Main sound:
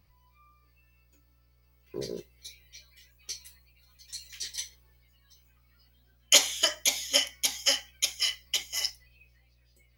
cough